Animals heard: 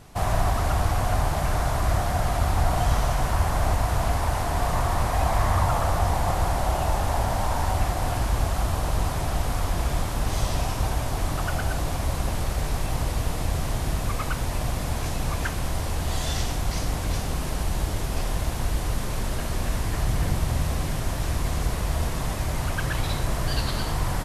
Gray Catbird, unidentified bird